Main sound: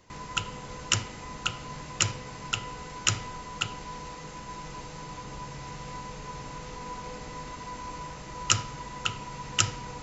valve